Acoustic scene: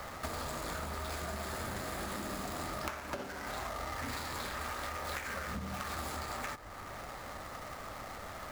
restroom